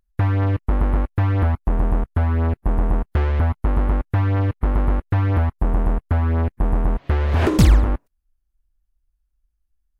A music I made for a dance I did.